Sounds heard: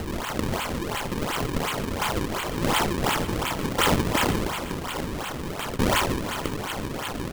cough, respiratory sounds